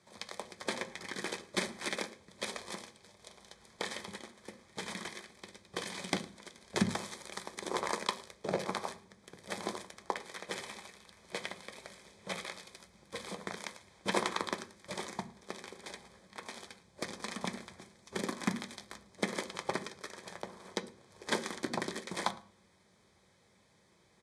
Walking on Crunchy Ice (01/30/2014)
A huge ice storm moves in to the back woods of North Carolina on 01/30/2014. First it snowed...and then it sleeted. When all that sleet froze on the surface of the snow, walking in this winter-wonderland produced an amazing sound. So, I put on my boots, grabbed my ZoomH4N and set out to record the magic!
This would be very useful as Foley FX for walking in any frozen environment. I walked on various surfaces and depths of ice and snow throughout. I tried to leave enough space between steps so that the sounds do not overlap so that they can be cut for editing purposes.